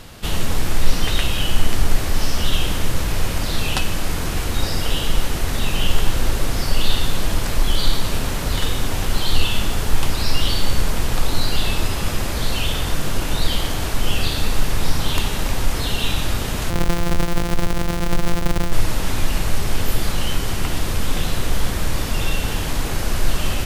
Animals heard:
Red-eyed Vireo